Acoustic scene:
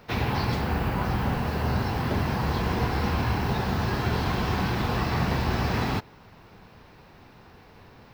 residential area